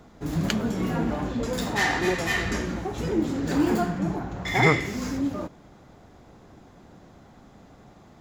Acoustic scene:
restaurant